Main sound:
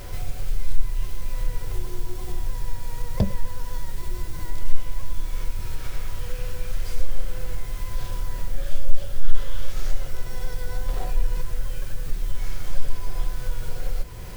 mosquito